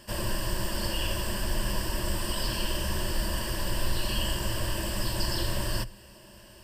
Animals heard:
Red-eyed Vireo